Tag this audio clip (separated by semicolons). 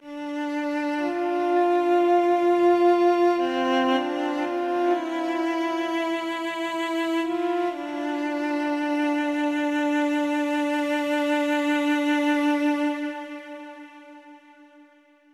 meditation; Cello; Heaven; spirit